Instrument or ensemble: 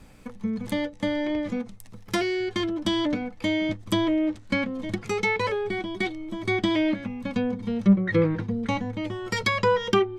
acoustic guitar